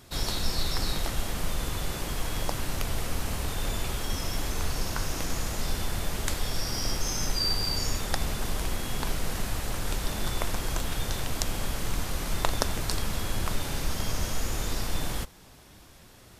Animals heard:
Black-capped Chickadee, Black-throated Green Warbler, Brown Creeper, Northern Parula, Ovenbird